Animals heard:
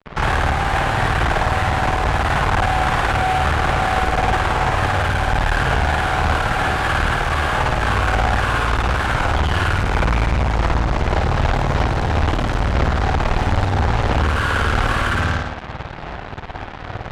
American Crow, Black-capped Chickadee, Gray Catbird, Hairy Woodpecker, Northern Cardinal